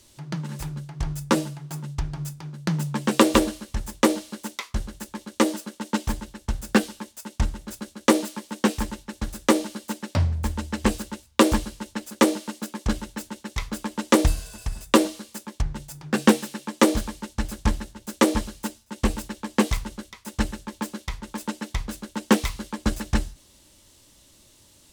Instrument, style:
drum kit, rock